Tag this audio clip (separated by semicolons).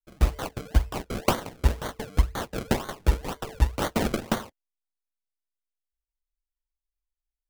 drum-loop; drums; groovy; percs; percussion-loop; percussive; quantized; sticks